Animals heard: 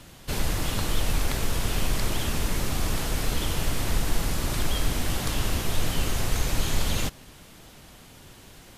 Black-and-white Warbler, Ovenbird, Red-eyed Vireo